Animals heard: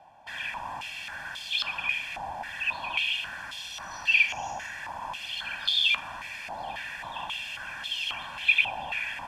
Black-throated Green Warbler, Red-eyed Vireo